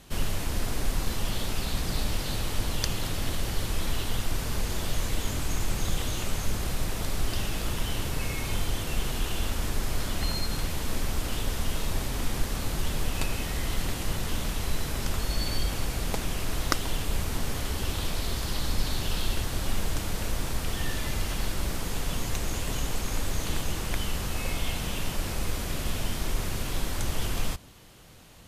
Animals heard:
American Robin, Black-and-white Warbler, Blue Jay, Ovenbird, Red-eyed Vireo, Wood Thrush